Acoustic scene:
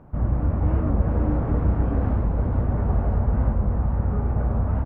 bus